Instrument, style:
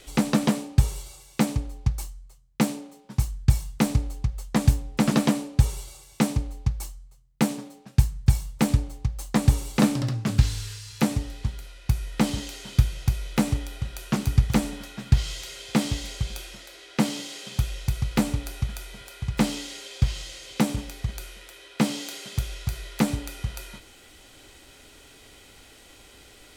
drum kit, funk